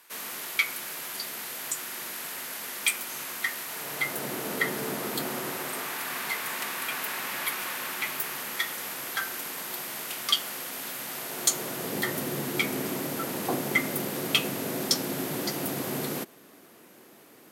bathroom tone with waterdrop 2
Bathroom from the Sitges Fil Festival 2011's Auditorium.